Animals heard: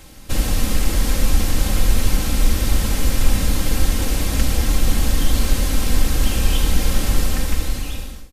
Red-eyed Vireo